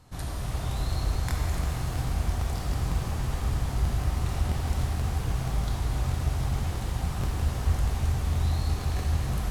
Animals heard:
Eastern Wood-Pewee